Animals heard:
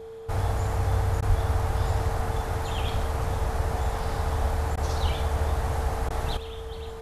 Red-eyed Vireo